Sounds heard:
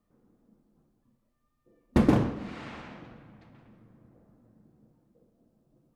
fireworks, explosion